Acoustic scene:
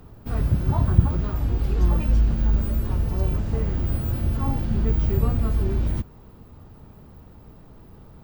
bus